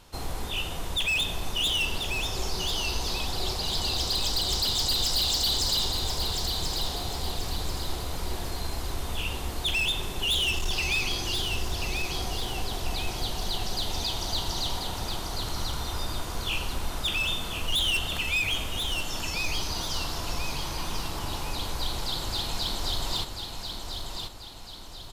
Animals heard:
Black-capped Chickadee, Black-throated Green Warbler, Chestnut-sided Warbler, Ovenbird, Scarlet Tanager